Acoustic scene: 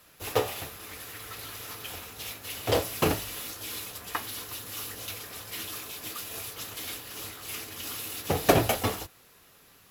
kitchen